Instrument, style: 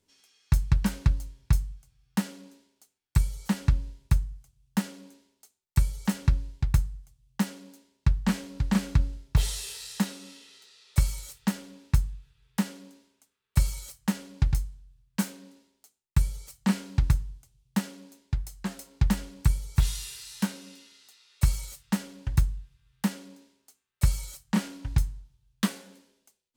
drum kit, hiphop